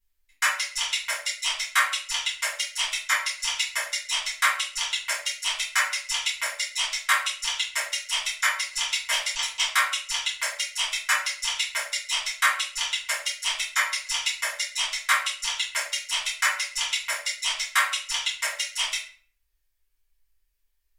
Clockwork-loop-16bars
I needed for one of my upcoming tracks a drumloop that would fit in a feeling of the stressed times we live in.